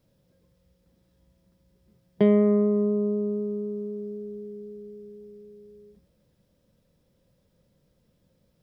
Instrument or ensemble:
electric guitar